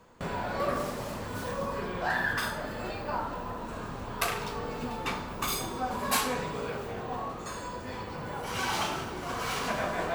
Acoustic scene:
cafe